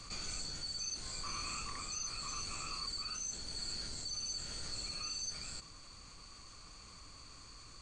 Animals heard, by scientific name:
Boana albomarginata